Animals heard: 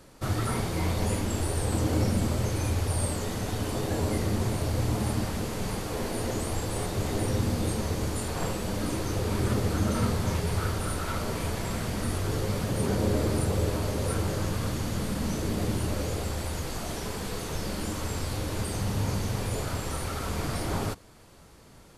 unidentified bird